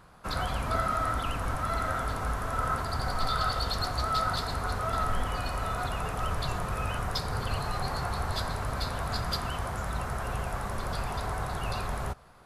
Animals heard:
Canada Goose, Red-winged Blackbird